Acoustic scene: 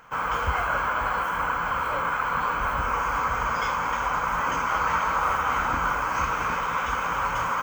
park